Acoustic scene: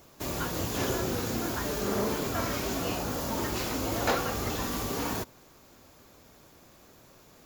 restaurant